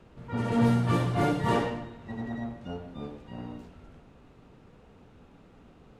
Band in the Park
A military band play a tune in a park in Stockholm, Sweden. The end of a tune and applause can be heard.
band, sweden